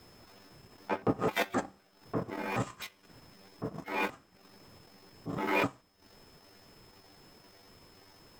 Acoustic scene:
kitchen